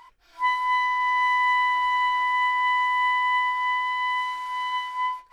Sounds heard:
wind instrument and woodwind instrument, musical instrument, music